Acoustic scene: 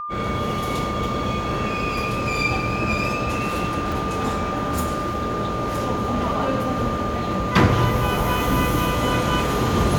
subway station